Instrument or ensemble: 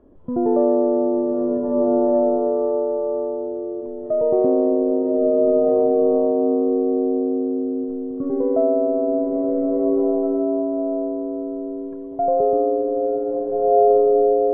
electric guitar